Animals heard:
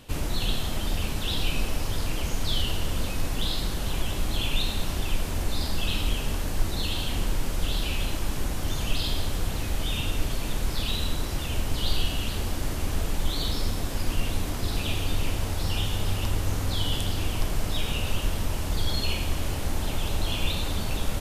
Red-eyed Vireo